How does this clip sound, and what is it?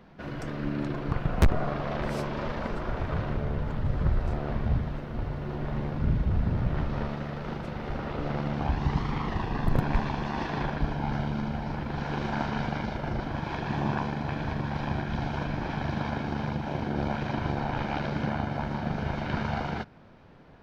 helicopter se23 3df 30-12-07
police helicopter hovering over forest hill recorded from the loft dead above my house, it hovered off else where slowly, strange as no sirens or cars whizzing or \search light.
helicopter, london, forest, hill, flight